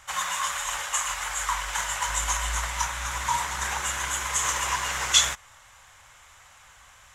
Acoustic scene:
restroom